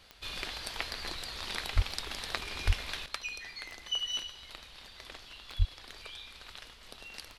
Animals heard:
Iiwi